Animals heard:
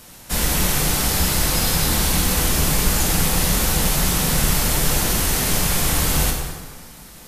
Golden-crowned Kinglet, Yellow-rumped Warbler